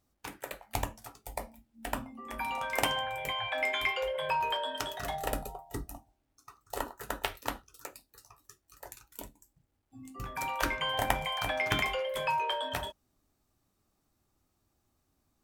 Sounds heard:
keyboard typing, phone ringing